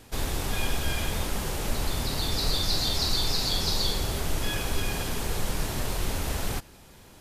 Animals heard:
Blue Jay, Ovenbird